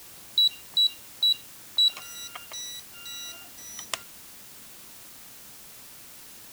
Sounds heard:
alarm